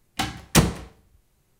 Wood door closes